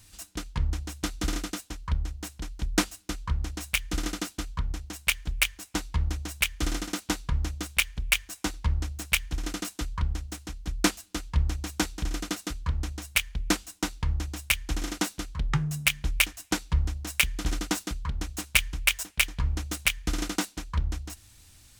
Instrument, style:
drum kit, latin